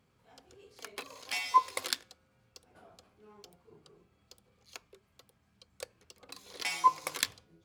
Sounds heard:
clock, mechanisms